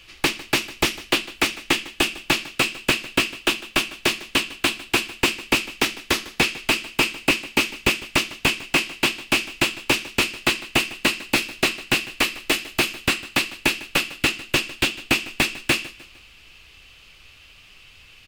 Sense dengeln
sharpening a scythe on an anvil
3d-recording, anvil, binaural, country, country-life, countryside, field-recording, scythe, sharpening, village